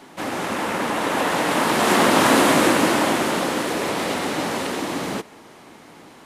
4meter from seashore
h4n X/Y
sea, wind